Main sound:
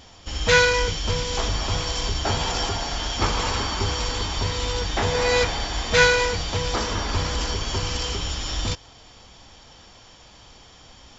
slide rail